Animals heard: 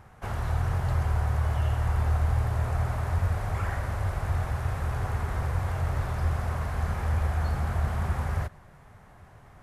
Red-bellied Woodpecker